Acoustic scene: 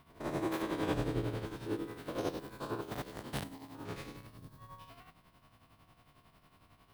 elevator